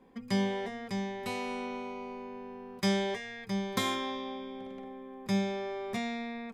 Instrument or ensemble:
acoustic guitar